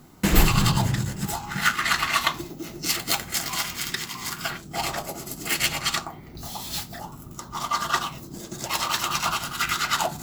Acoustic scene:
restroom